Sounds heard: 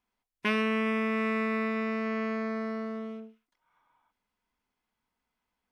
wind instrument and woodwind instrument, musical instrument, music